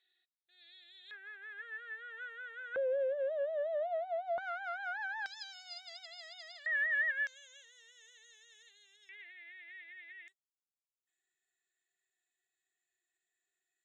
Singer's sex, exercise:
female, scales